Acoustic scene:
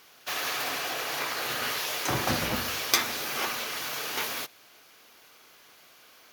kitchen